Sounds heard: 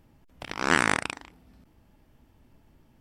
fart